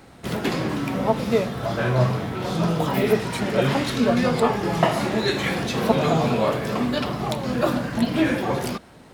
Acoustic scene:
crowded indoor